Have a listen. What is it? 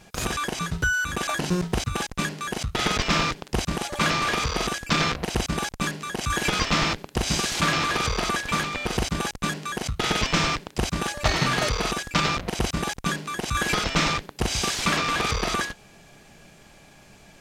Circuit bent drum sounds 2
Circuit bent Casio MT-260 with added patchbay producing unusual drum patterns and glitches.